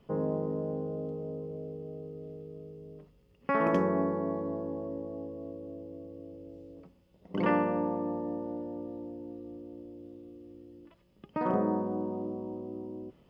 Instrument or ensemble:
electric guitar